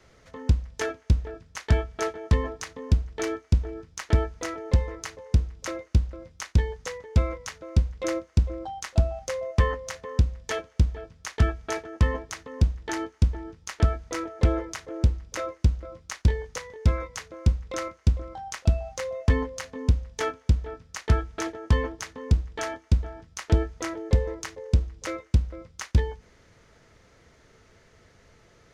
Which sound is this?
Stop drugs music
This music was created to help people suffering from drug addiction
atmosphere, background, banana, hiphop, instrumental, music, sample, sound, soundscape, stereo